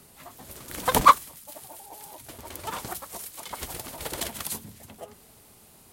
Chickens in the coop, morning
Entering a chicken coop at 6:30 in the morning. The chickens are just waking up and getting ready to be let outside. They cluck and coo and flutter around. A cockerel crows. The recording begins with the sound of the door opening and footsteps in the straw.